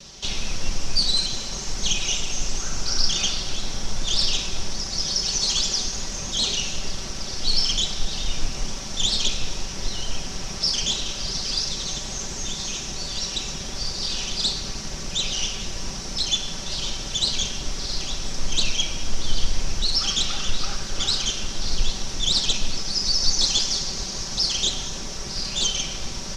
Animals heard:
American Crow, Black-and-white Warbler, Chestnut-sided Warbler, Eastern Wood pewee, Mourning Warbler, Red-eyed Vireo